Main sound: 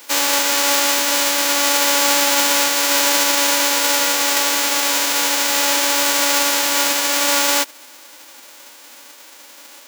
fan